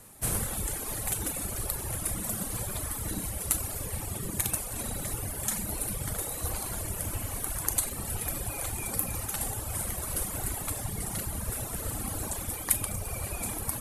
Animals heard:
Eastern Wood-Pewee, Tufted Titmouse